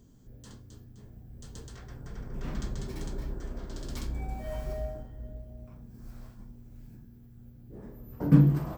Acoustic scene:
elevator